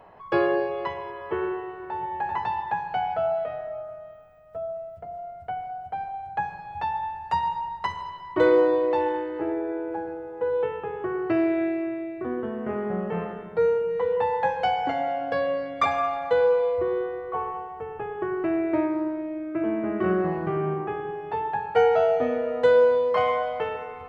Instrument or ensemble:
solo piano